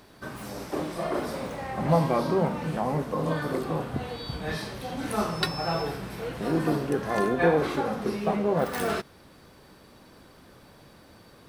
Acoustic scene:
crowded indoor